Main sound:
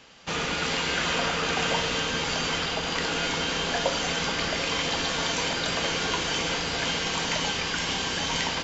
pump